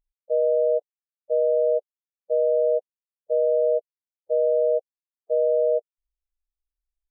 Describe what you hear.
Busy Tone
Sound generated when you call a phone number that is already in use. Created from scratch using signal generators.
Busy, Busy-Tone, Phone, Phone-Call